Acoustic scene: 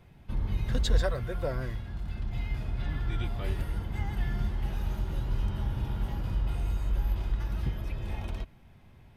car